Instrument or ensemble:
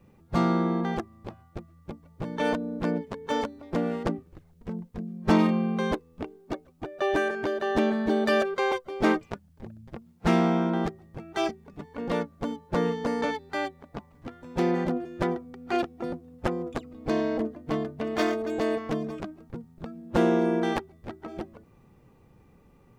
acoustic guitar